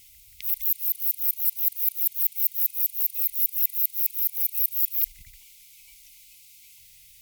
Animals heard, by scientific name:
Platycleis affinis